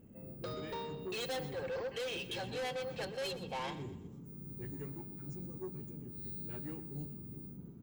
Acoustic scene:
car